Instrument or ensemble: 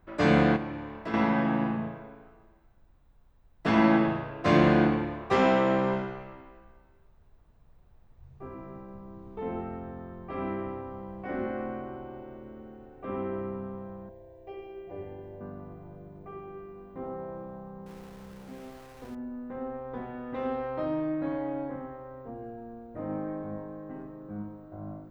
solo piano